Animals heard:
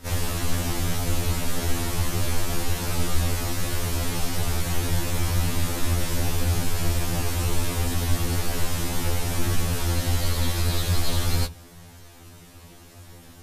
Ovenbird